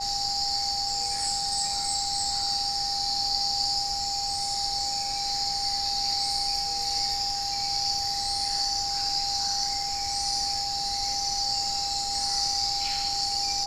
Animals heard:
Black-faced Antthrush, Hauxwell's Thrush, Mealy Parrot, Plain-throated Antwren, unidentified bird